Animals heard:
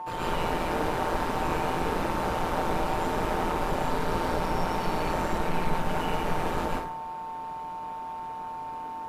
Black-throated Green Warbler, Red-eyed Vireo